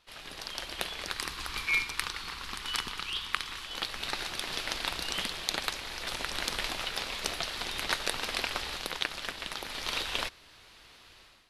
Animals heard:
Iiwi